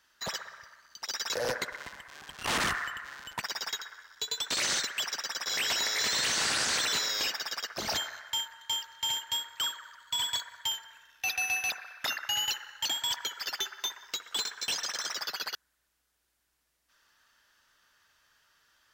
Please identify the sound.
Freya a speak and math. Some hardware processing.